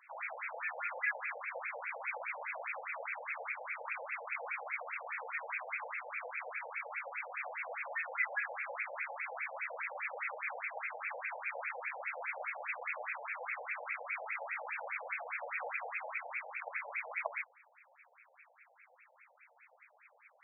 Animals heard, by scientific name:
Cicadatra atra